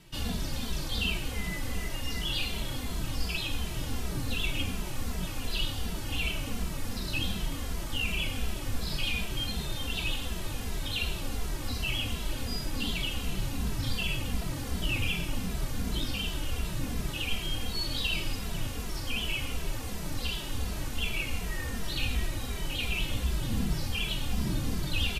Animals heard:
Hermit Thrush, Ovenbird, Red-eyed Vireo